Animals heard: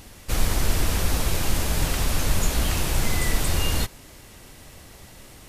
Hermit Thrush, Red-eyed Vireo